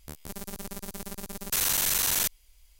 00 glitch is hard intensiv
noise, rekombinacje, core, glitch, breakcore